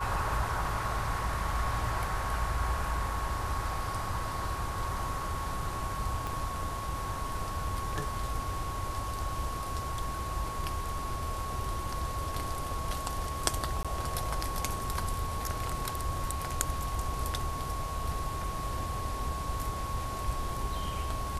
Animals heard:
Blue Jay, unidentified bird